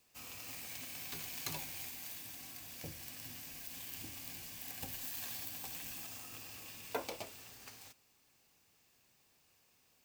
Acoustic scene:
kitchen